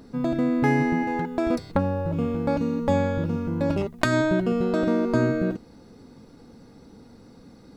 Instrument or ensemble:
acoustic guitar